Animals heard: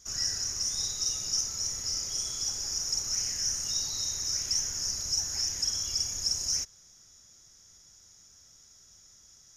Piratic Flycatcher, Screaming Piha, Undulated Tinamou, unidentified bird